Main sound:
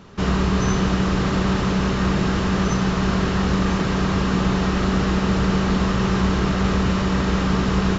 pump